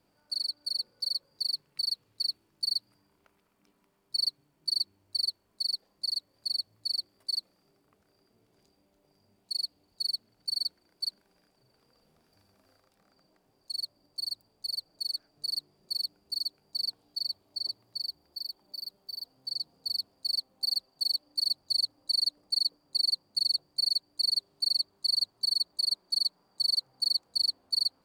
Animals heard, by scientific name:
Gryllus bimaculatus